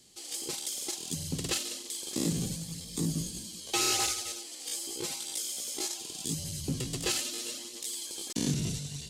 drunk drums.R
amen drum beat slowed to a pause
hop, drums, funky